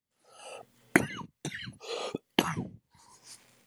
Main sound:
cough